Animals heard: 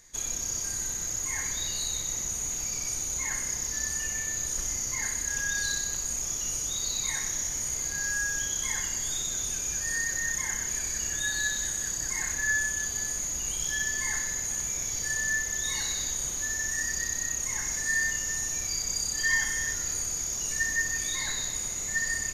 Barred Forest-Falcon, Buff-throated Woodcreeper, Cinereous Tinamou, Hauxwell's Thrush, Little Tinamou, Long-winged Antwren, Piratic Flycatcher